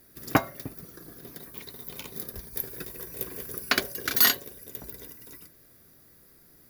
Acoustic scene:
kitchen